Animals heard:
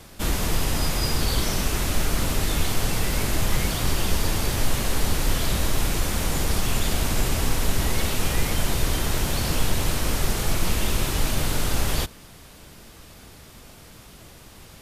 Black-throated Green Warbler, Red-eyed Vireo